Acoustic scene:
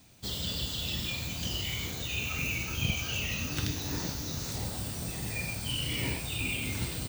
park